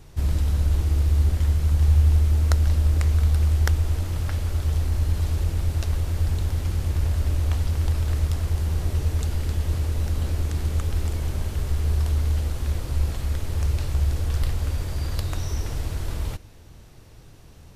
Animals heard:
Black-throated Green Warbler